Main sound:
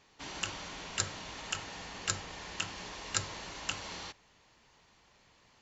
valve